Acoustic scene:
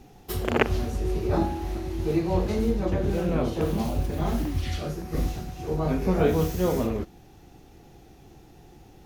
crowded indoor